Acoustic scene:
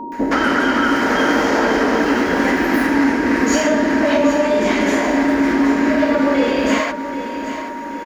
subway station